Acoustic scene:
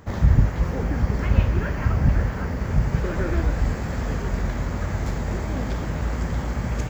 street